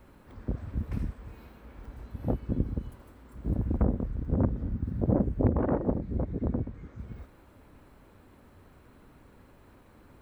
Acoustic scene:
residential area